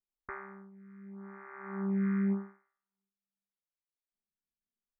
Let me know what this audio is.
This is one of a multisapled pack.
The samples are every semitone for 2 octaves.
noise, pad, swell, tech